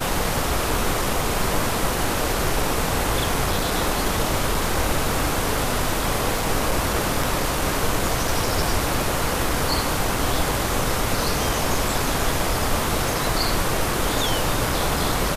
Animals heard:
Dusky Flycatcher, Fox Sparrow, Mountain Chickadee